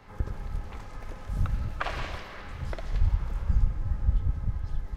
Paseo por la calle
This is part of a series of workshops done in collaboration with Casa Asia, that attempt to explore how immigrant communities in Barcelona would represent themselves through sound. Participants are provided with recorders that they can take with themselves and use daily, during a period of time.
In the workshop we reflect collectively on the relation between the recorded sounds, and their cultural significance for the participants. Attempting to not depart from any preconceived idea of the participant's cultural identity.
Sound recorded by Jasper Villena.
"En esta grabación se pueden escuchar vehÌculos, skaters etc... Estoy al lado de las 3 chimeneas, estoy de paseo en la Avinguda Parallel, donde veo edificios, restaurantes, un parque, esta grabaciÛn me inspiró mi madre por la tarde. Grabé esta grabación por que, a veces, la gente va de paseo por la tarde y ami me gusta salir por la calle y estar con mis amigos."
3chimeneas, salir, culo, veh, skaters, parque, filipino-community, gente, casa-asia, parallel, paseo, elsodelescultures, inspirar, madre, restaurantes, edificios, amigos, calle, intercultural, tarde